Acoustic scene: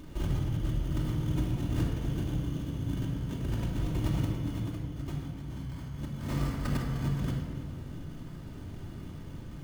street